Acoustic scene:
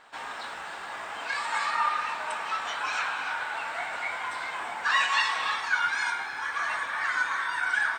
residential area